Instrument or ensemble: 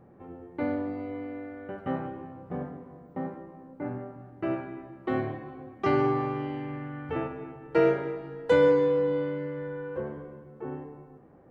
solo piano